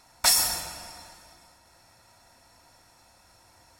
Free drum sample processed with cool edit 96. Splash cymbal with reverb.